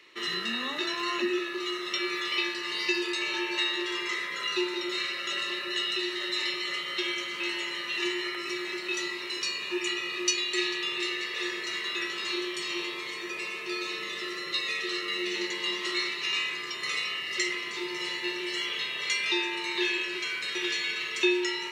Cows grazing in the pasture, June 2017, Auvergne, France
cowbells, Field-recording